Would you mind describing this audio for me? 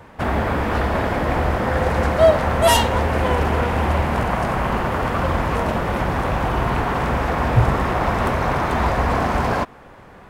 By a lake, cars, swans and ducks
Recorded near a lake in Hafnarfjörður, Iceland with a Zoom H4n.